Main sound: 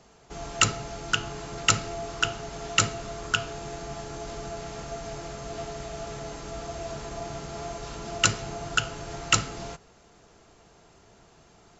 valve